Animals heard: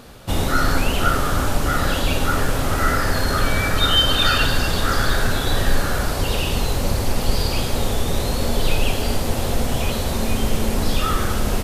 American Crow, Black-throated Blue Warbler, Eastern Wood pewee, Hermit Thrush, Ovenbird, Red-eyed Vireo